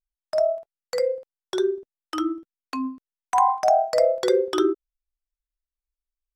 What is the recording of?
Made use of GAMEDRIX' marimba pack.